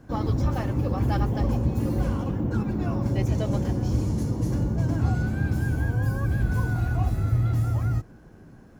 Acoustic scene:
car